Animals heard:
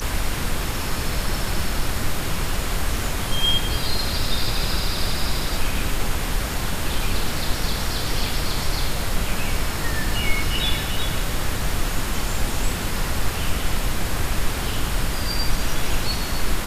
Blackburnian Warbler, Dark-eyed Junco, Hermit Thrush, Ovenbird, Red-eyed Vireo